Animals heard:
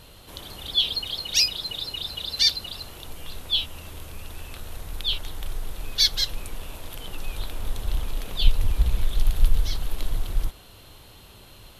Hawaii Amakihi